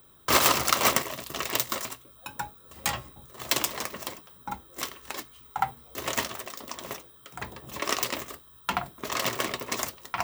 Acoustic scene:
kitchen